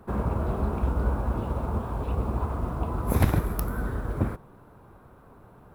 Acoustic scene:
residential area